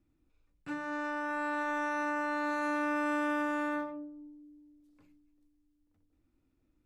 overall quality of single note - cello - D4
Part of the Good-sounds dataset of monophonic instrumental sounds.
instrument::cello
note::D
octave::4
midi note::50
good-sounds-id::1966
single-note, neumann-U87, good-sounds, D4, multisample, cello